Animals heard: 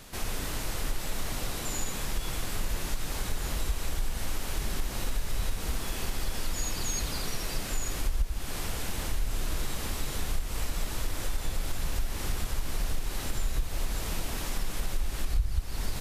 Brown Creeper, Golden-crowned Kinglet, Mountain Chickadee, Red-breasted Nuthatch, Yellow-rumped Warbler